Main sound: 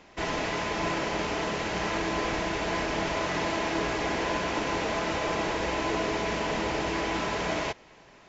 fan